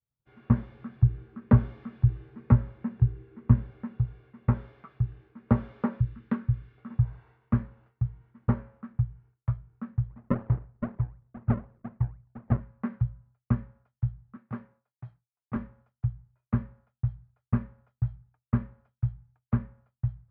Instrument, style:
drum kit, rock